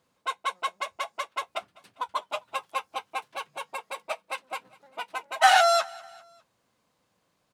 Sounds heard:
chicken and rooster, fowl, livestock and farm animals and working animals, animal